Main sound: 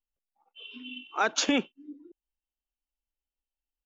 sneeze